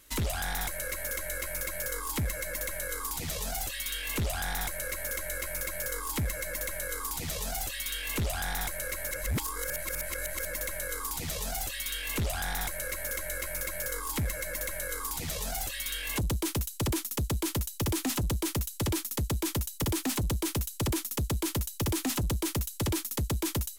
A short EDM Dubstep song that was created using Sony ACID Pro, Because the audio was originally over 1 minute long, I have separated it into two uploads, so if you want the full thing, you're going to have to attach Part Two onto the end of Part One yourself
Epic tunes
Dubstep, EDM, Music, Techno, Fast-pace